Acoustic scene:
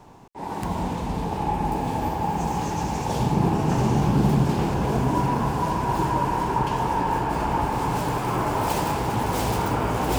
subway station